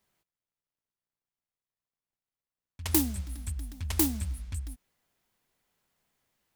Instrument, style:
drum kit, neworleans